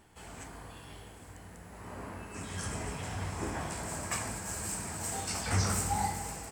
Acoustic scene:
elevator